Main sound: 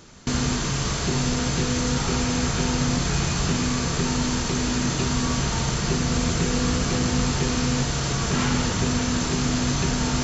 slide rail